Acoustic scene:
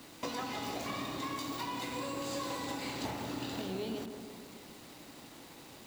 cafe